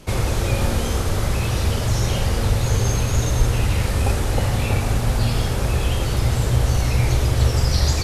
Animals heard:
Gray Catbird, Ovenbird